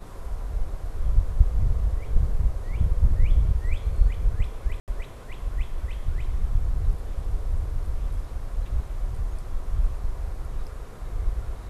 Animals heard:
Northern Cardinal